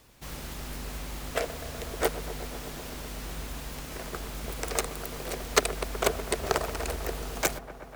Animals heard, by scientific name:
Rhacocleis poneli